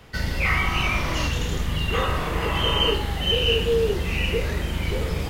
3D DIY binaural dummy head recording. Intended for headphone listening.
Bird sounds from my garden and adjoining woods around dawn this morning, notably a woodpecker pecking wood.
Other sounds - cat meowing at me (back, near start), airliner (back left to front right ~10km+,), pigeon flapping wings (inc. up, towards end), train (right ~2km.), scafolding? being moved, and some traffic (right ~1km.) Woods mainly front and left, house and hillside behind, town right (1-2km.),slightly down.
Very demanding soundstage to reproduce with wide range of distances, directions, and frequency bands. Some sounds have very limited bandwidth (eg. HF air attenuation at 1Km.+ ) making localization more tricky. Good test for headphone imaging.
Best on headphones, but works quite well on stereo speakers.
Roland Quad Capture to PC.
Unfortunately there is some audible hiss from new aux. mics, if played too loud.